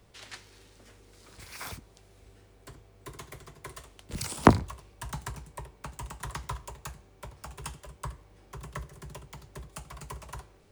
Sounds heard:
keyboard typing